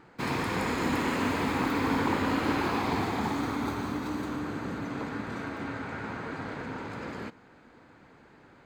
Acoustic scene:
street